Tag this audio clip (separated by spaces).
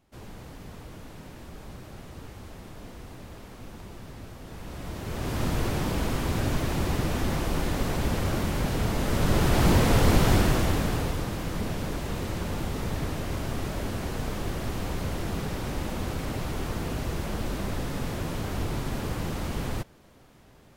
noise tone sample testing-purpose